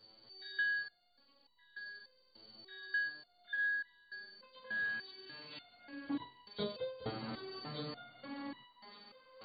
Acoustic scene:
kitchen